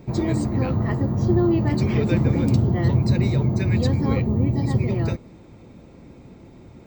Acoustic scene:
car